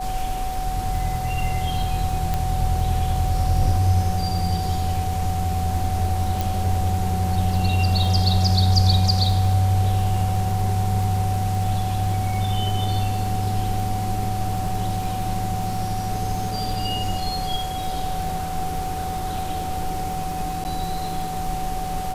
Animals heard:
Black-throated Green Warbler, Hermit Thrush, Ovenbird, Red-eyed Vireo